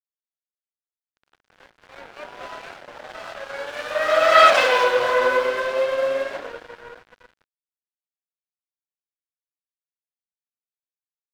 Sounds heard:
race car and auto racing, accelerating and revving and vroom, car, motor vehicle (road), vehicle, engine